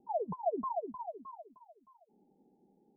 strange beam
animation, beam, cartoon, film, funny, game, laser, movie, video, wave